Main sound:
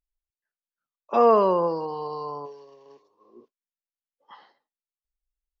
sigh